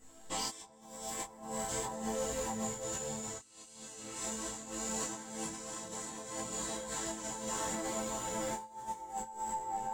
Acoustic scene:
elevator